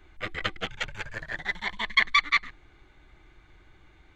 happy.monkey.09
friction, instrument, wood, daxophone, idiophone